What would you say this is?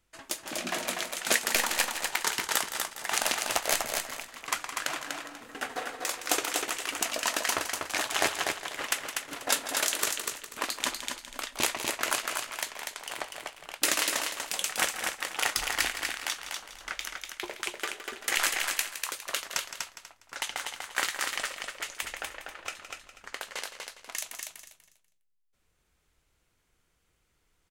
Aluminium Cans Crushed
A stereo recording of aluminium beer cans being crushed by two pairs of feet prior to recycling. Rode NT4 > FEL battery pre-amp > Zoom H2 line in.